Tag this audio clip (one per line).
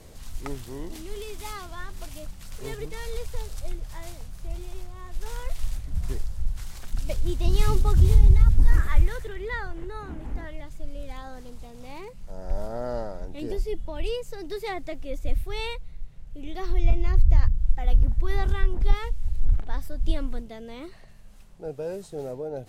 ambience
argentina
circuito-valentin-lauret
cordoba
engine
field-recording
girl
nature
noise
race
racing
sound
talking
voice
zoomh4